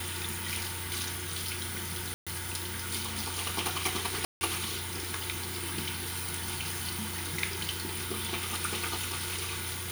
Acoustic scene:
restroom